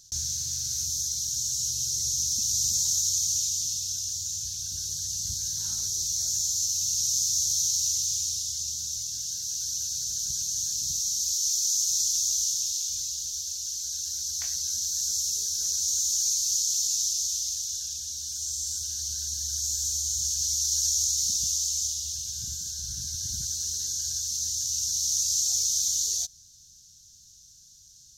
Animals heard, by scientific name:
Magicicada tredecassini